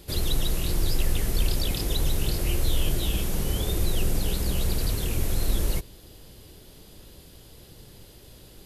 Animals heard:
Eurasian Skylark